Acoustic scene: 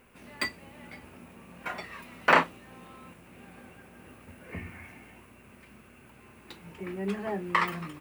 restaurant